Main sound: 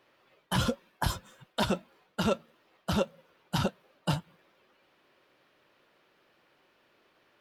cough